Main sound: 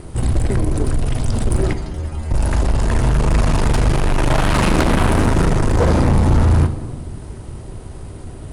motorcycle